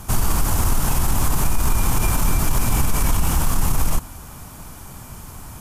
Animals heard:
Tufted Titmouse